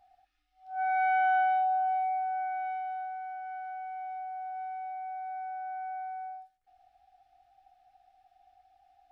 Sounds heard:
wind instrument and woodwind instrument, musical instrument, music